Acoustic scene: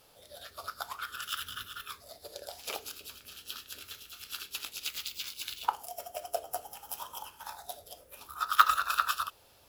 restroom